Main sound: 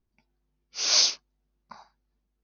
sniff